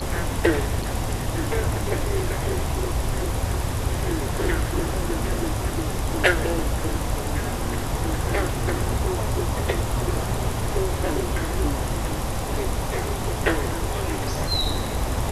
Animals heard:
Gray Catbird